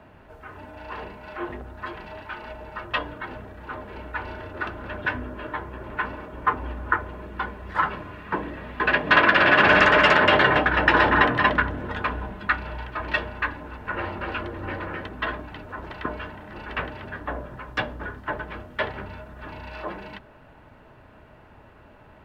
Contact Mic Newport Footbridge Floor 03
contact, contactmic, eerie, footbridge, newport, rumble, vibration